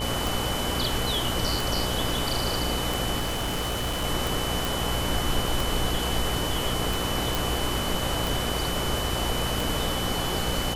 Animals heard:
Fox Sparrow, Western Tanager